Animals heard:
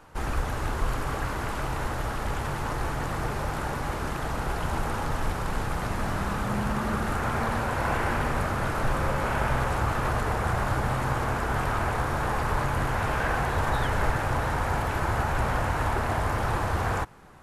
unidentified bird